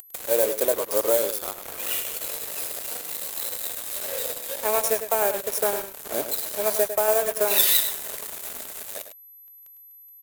bird-park
From summer 2008 trip around Europe, recorded with my Creative mp3 player.Non stop bird sounds from botanical gardens in Amsterdam
bird, natural, park, relax